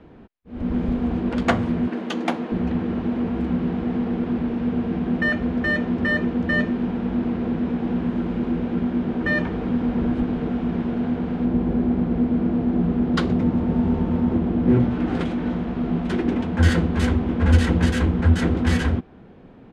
Transaction query at the ATM. Beeping, printing receipt.
Tapahtumakysely, piipityksiä, tositteen tulostus, lähiääni.
Date/aika: 1995
Place/paikka: Vihti